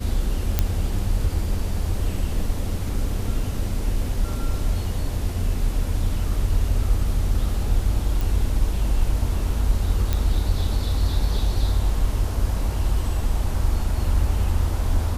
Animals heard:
American Crow, Black-throated Green Warbler, Hermit Thrush, Ovenbird, Red-eyed Vireo